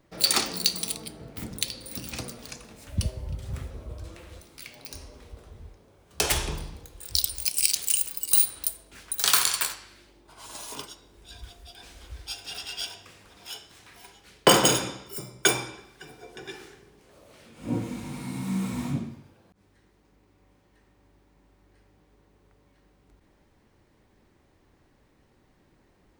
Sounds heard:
cutlery dishes, door open close, keychain